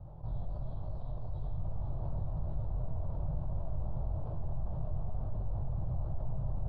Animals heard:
Ovenbird